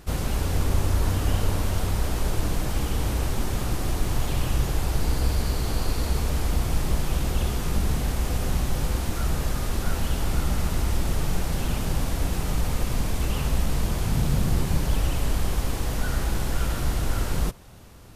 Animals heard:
American Crow, Pine Warbler, Red-eyed Vireo